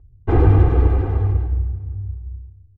A chiptune explosion made as a game over sound.
bang, boom, chiptune, dead, death, explode, explosion, game, game-over, video-game, videogame